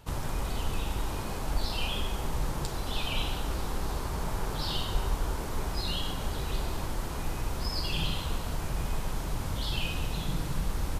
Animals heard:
Red-breasted Nuthatch, Red-eyed Vireo